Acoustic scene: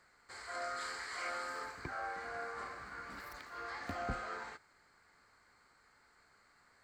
cafe